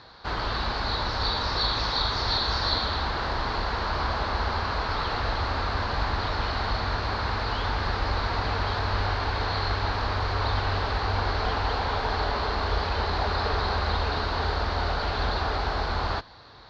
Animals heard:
Ovenbird